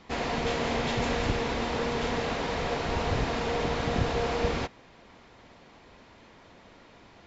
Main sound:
fan